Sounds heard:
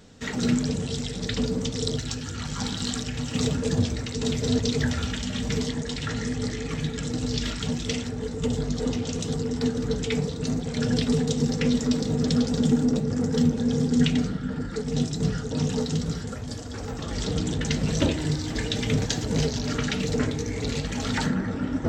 running water